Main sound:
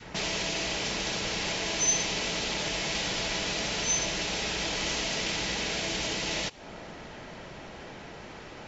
fan